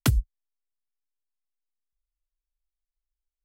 it is a kick